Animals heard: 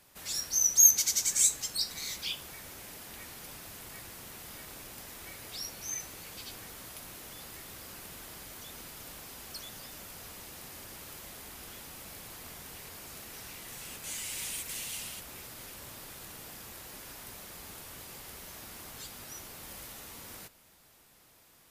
African Gray Flycatcher